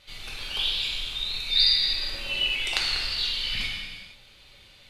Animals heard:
Apapane, Iiwi